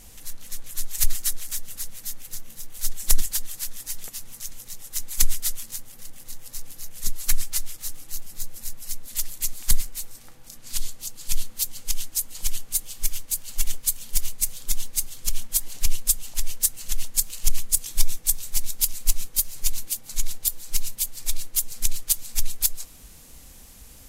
Sonido de salero. Shaker sound
pimienta, sal, salero, salt